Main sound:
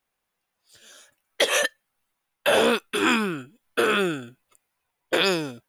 throat clearing